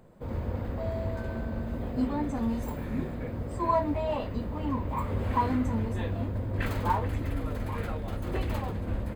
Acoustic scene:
bus